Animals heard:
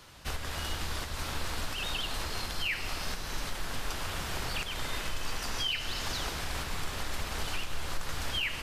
Black-throated Blue Warbler, Chestnut-sided Warbler, Red-eyed Vireo, Veery, Wood Thrush